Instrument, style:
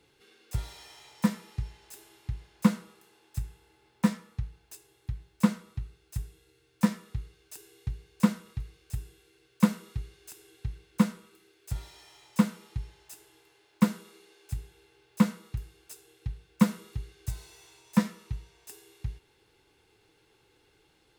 drum kit, rock